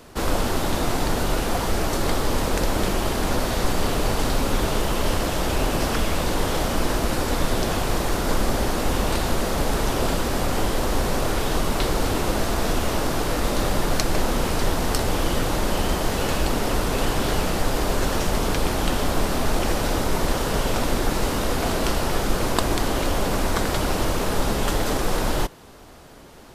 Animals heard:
Scarlet Tanager